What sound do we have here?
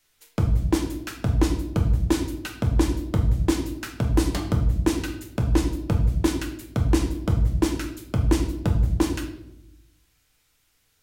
Simple Acoustic break